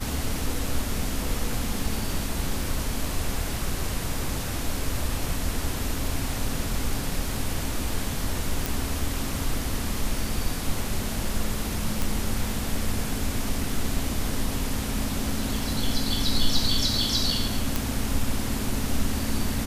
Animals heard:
Black-throated Green Warbler, Ovenbird